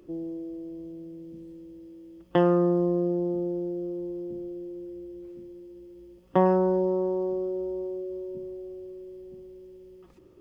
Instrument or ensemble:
electric guitar